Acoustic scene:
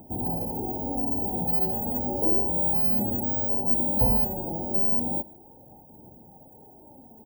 cafe